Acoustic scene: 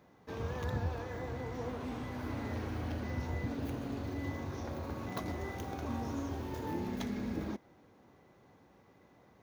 street